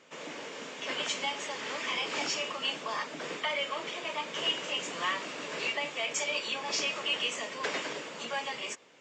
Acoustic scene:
subway